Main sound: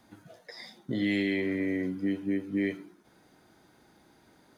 cough